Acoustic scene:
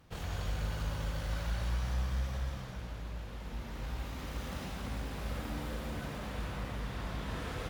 street